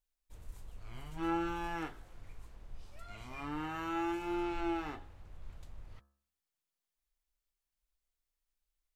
OWI Cow Moo
To get the sound of the cow mooing was really hard, but with a lot of patience and recording for quite a while, we finally got it.
bull, moo, cow, cattle, farm, cows, milk-cows, OWI, mooing, herd